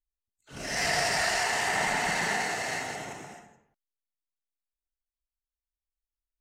Utahraptor Hiss
Made for a primitive war comic dub